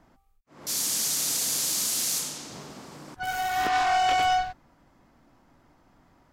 Rusty Valve Turn (Open)
A rusty space hatch that opens. There were four sounds used to make this. Thanks for you sounds guys! Good night!
squeak, valve, door, hatch, rusty, space, sci-fi